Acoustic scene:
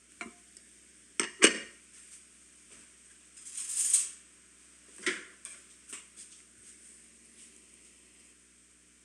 kitchen